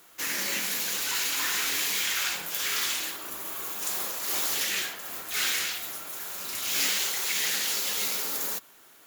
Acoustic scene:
restroom